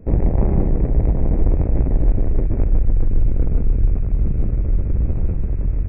Explosion sound created at work with only the windows sound recorder and a virtual avalanche creation Java applet by overlapping and applying rudimentary effects. Lower pitch.